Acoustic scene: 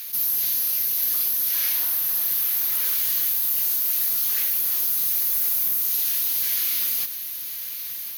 restroom